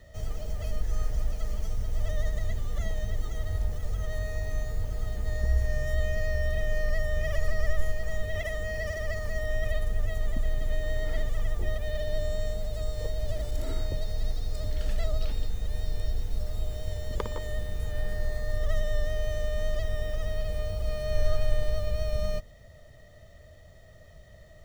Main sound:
mosquito